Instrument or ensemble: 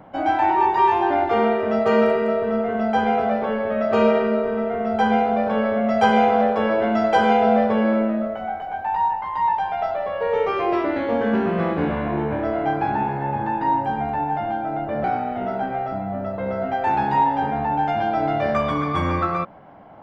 solo piano